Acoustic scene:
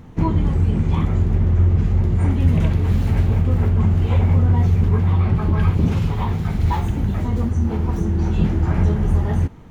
bus